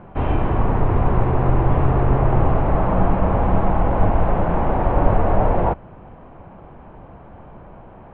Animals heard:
Blackburnian Warbler, Red-eyed Vireo